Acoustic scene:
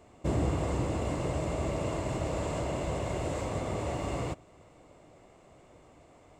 subway